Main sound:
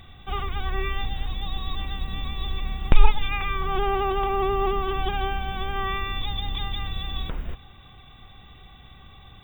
mosquito